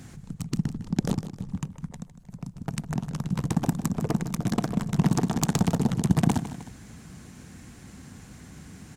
thrashing rubling bubble tea balls
shaking smacking bubbletea balls in empty pot
thrashing, low, shaking, fish, rumble